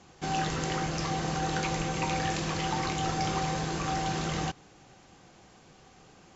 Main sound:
pump